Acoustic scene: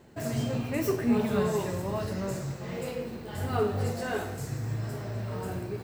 cafe